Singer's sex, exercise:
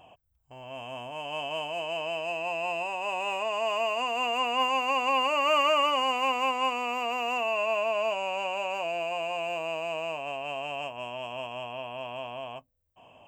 male, scales